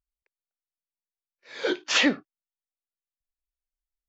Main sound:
sneeze